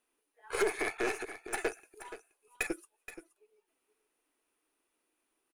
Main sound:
laughter